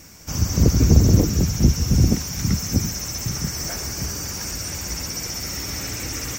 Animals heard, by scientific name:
Graptopsaltria nigrofuscata